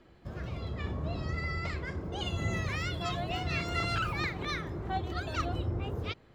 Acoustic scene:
residential area